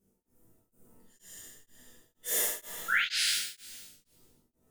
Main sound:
sigh